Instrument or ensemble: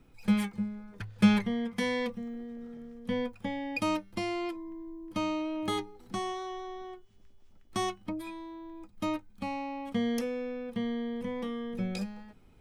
acoustic guitar